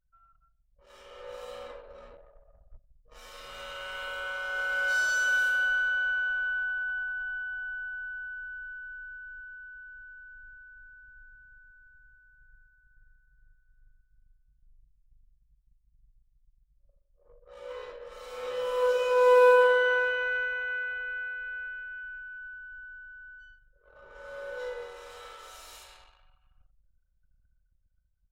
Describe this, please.
Sweep-Cymbal
Sounds of a bowed Crash-Cymbal.